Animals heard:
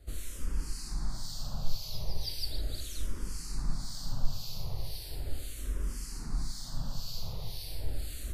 Chestnut-sided Warbler